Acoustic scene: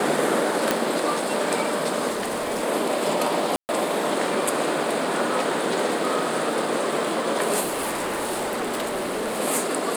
residential area